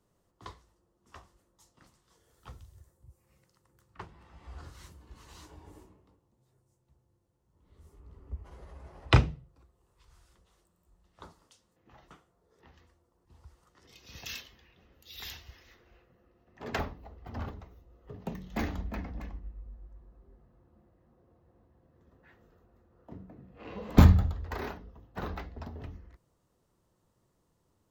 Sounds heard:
wardrobe drawer open close